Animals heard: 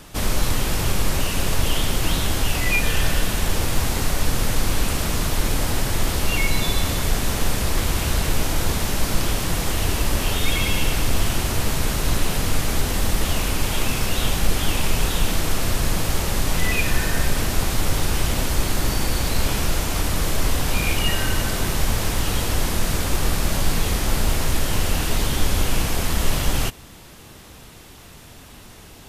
Black-throated Green Warbler, Scarlet Tanager, Wood Thrush